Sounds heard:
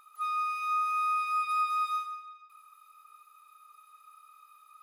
wind instrument and woodwind instrument, musical instrument, music